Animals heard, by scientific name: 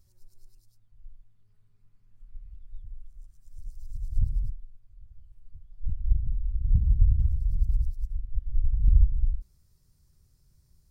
Pseudochorthippus parallelus